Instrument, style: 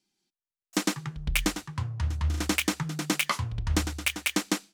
drum kit, soul